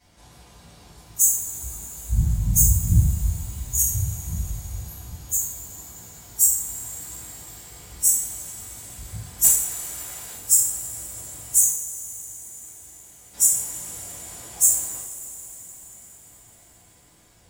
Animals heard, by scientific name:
Eupholidoptera schmidti